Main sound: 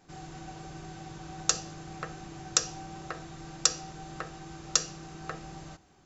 valve